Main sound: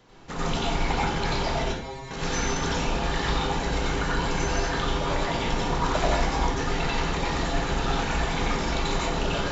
pump